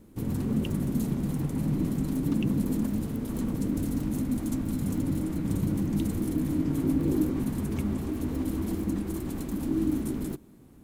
A wet snowfall, recorded near a house wall. Water dripping from the roof.
Recorded on a Zoom H6, with XY mic (electret) at 90 degrees, covered in faux fur and with a plastic bag around the recorder.